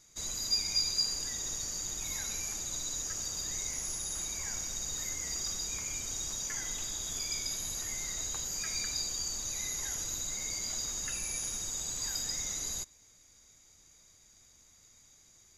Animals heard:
Barred Forest-Falcon, Hauxwell's Thrush